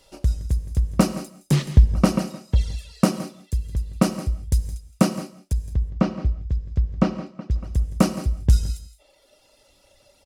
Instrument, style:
drum kit, rock